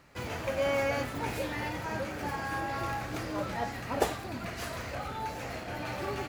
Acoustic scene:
crowded indoor